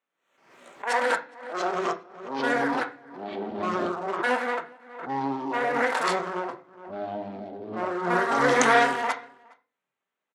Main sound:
insect buzz